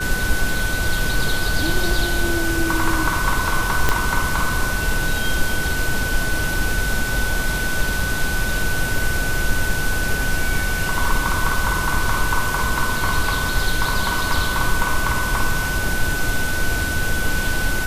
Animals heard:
Hermit Thrush, Ovenbird, Yellow-bellied Sapsucker